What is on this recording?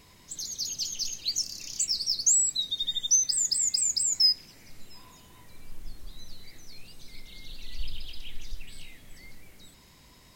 Dawn chorus Ashdown Forrest Distact Cuckoo
Early (for me) morning recording of the spring dawn chorus over Ashdown Forest on the 30th April 2016 around 5 am.
bird-song, blackbird-song, Ashdown-forest, call, Chiffchaff-song, cuckoo, Dawn-chorus